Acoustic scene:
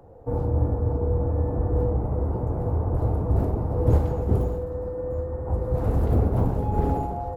bus